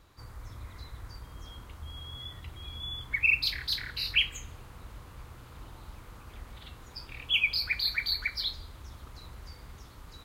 Nightingale song 2
This track was recorded at the end of May 2008 in the middle of the day near the "Park der Sinne", the "Park of the senses", which seems pretty appropriate !! What a beautiful song! Is this nightingale telling us something?
OKM II microphones with A3 adapter into iriver ihp-120.
binaural, birdsong, csalogany, etelansatakieli, field-recording, fulemule, luscinia-megarhynchos, nachtigall, nature, nightingale, rossignol, rossignol-philomele, rossinyol, rouxinol, ruisenor-comun, slowik-rdzawy, sornattergal, spring, sydlig-nattergal, sydnaktergal, usignolo